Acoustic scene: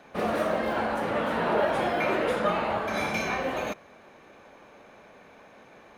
crowded indoor